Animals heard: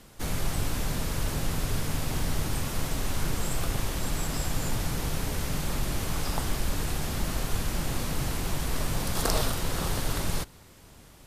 Golden-crowned Kinglet